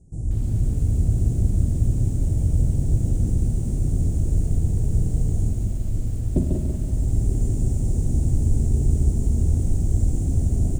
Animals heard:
Black-capped Chickadee